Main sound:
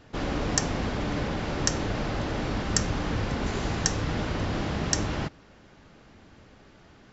valve